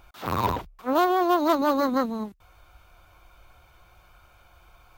FrankenFurby Snoring
Samples from a FreakenFurby, a circuit-bent Furby toy by Dave Barnes.